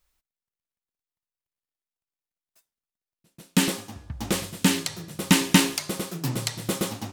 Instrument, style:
drum kit, hiphop